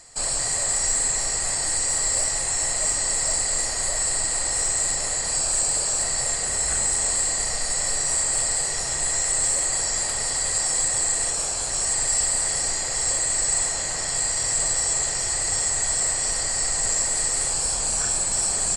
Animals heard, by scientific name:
Phyllomedusa distincta